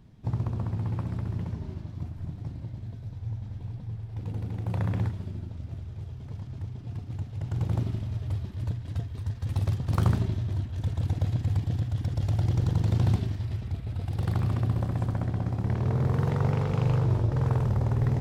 Harley Davidson XLCH 1974 7
Harley Davidson XLCH 1974, 1000 cc, during riding recorded with Røde NTG3 and Zoom H4n. Recording: August 2019, Belgium, Europe.
1974, Belgium, Motorcycle, XLCH, Harley-Davidson, Motorbike